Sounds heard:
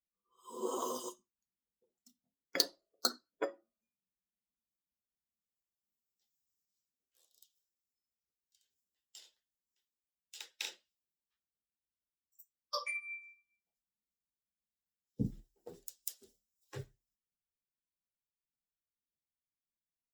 cutlery dishes, footsteps, phone ringing